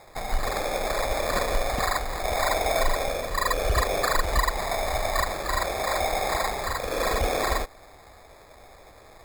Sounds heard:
cricket, frog, insect, wild animals, animal